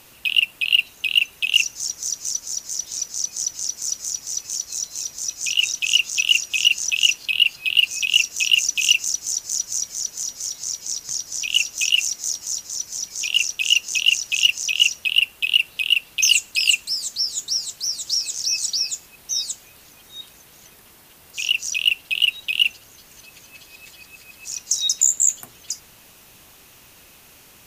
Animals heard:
Pale Prinia, Pygmy Batis, Red-fronted Prinia, Yellow-breasted Apalis